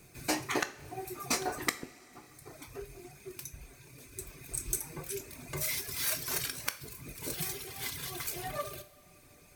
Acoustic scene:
kitchen